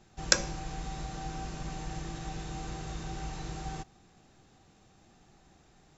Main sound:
valve